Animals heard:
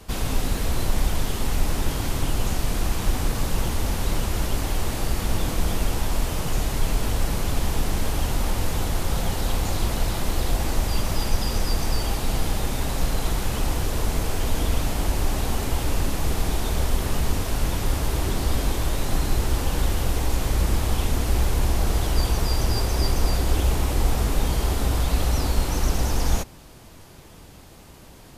Black-throated Blue Warbler, Eastern Wood pewee, Ovenbird, Yellow-rumped Warbler